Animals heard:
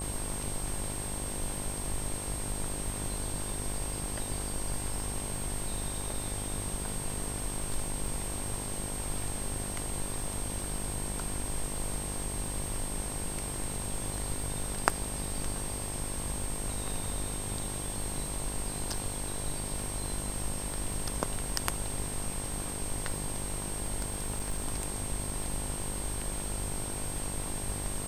Winter Wren